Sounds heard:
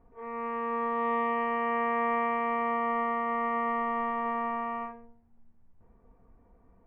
bowed string instrument, musical instrument, music